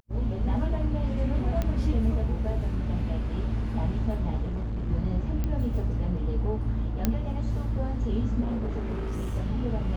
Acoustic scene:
bus